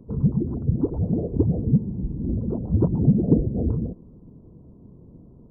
This is my son's heartbeat through a Doptone,
recorded with an old dictaphone. Captured on my computer with a M-Audio
I edited it in Soundforge; I made the sample a bit
longer by copying some fragments and adding them to the existing
sample. Used an equalizer to remove some of the hiss. I also used some
compression to stress the low frequencies a bit more.
You hear a watery sound, that's the Doptone
looking for the heartbeat; it's a very bubbling sound. Sometimes you
hear the heartbeat, that's that high pounding sound with a more splashy
character.
baby, bubbles, heartbeat, processed, water